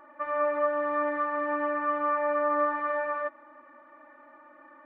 Layers 13 - FRYDAY-62
LAYERS 013 - FRYDAY is an extensive multisample package containing 128 samples. The numbers are equivalent to chromatic key assignment covering a complete MIDI keyboard (128 keys). The sound of FRYDAY is one of a beautiful PAD. Each sample is one minute long and has a noisy attack sound that fades away quite quickly. After that remains a long sustain phase. It was created using NI Kontakt 4 and the lovely Discovery Pro synth (a virtual Nordlead) within Cubase 5 and a lot of convolution (Voxengo's Pristine Space is my favourite) as well as some reverb from u-he: Uhbik-A.
ambient, multisample, organ, pad, soundscape, space